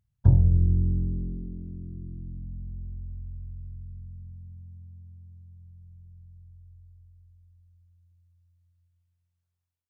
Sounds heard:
bowed string instrument, musical instrument, music